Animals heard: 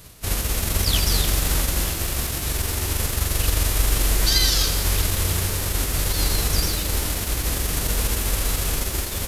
Eurasian Skylark, Hawaii Amakihi, House Finch, Warbling White-eye